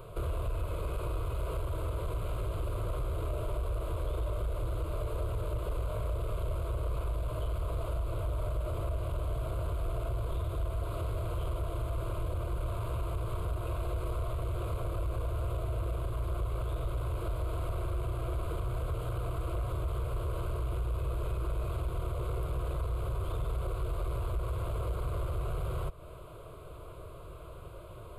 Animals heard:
Tufted Titmouse, unidentified bird